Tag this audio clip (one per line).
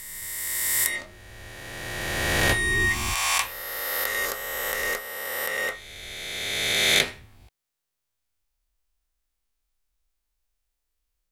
16
bit